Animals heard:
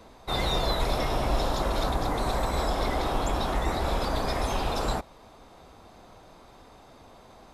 Red-winged Blackbird, unidentified bird